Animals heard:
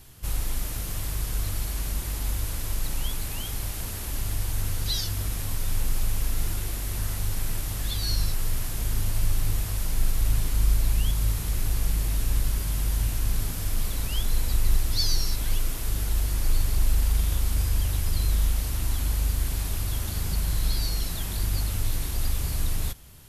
Hawaii Amakihi, House Finch